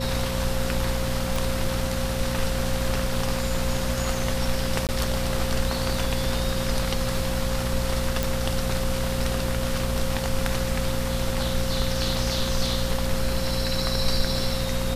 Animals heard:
Brown Creeper, Eastern Wood pewee, Ovenbird, Pine Warbler